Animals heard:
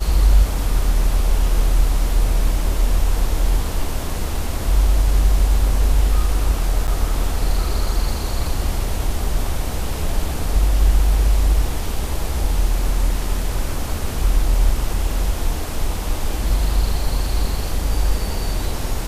American Crow, Black-throated Green Warbler, Pine Warbler